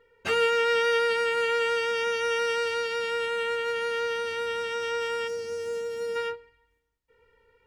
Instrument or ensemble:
cello